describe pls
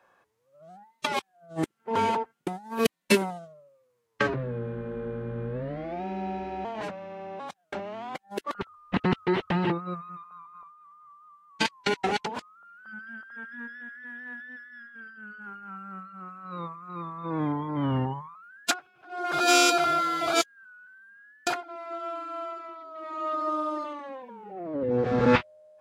A wacom-tablet live improvisation of a spectral-analysis of a piano recording